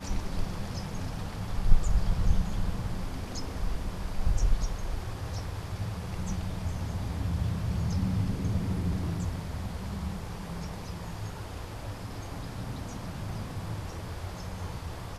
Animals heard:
Rufous-capped Warbler